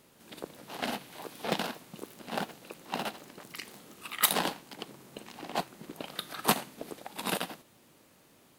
Chips Eating Crunching Binaural Sounds
Try eating something softer while listening to this. It's a mindfuck. The brain is telling that the food is soft and crunchy at the same time. Swallowing is also difficult since it probably relies on sound more than tactile tongue signals with the food.